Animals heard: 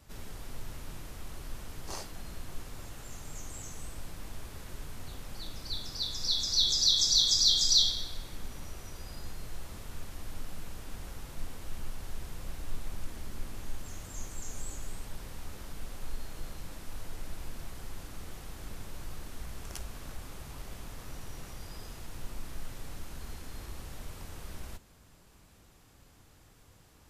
Black-throated Green Warbler, Blackburnian Warbler, Ovenbird